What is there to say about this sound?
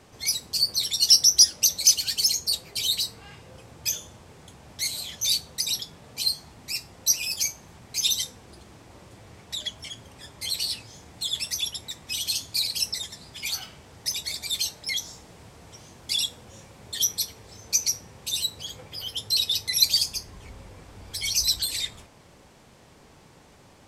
peach faced lovebird
Chirping from a group of Peach-faced Lovebirds. Recorded with a Zoom H2.
zoo, birds, field-recording, tropical, lovebird, bird, parrot, aviary, pet-store, exotic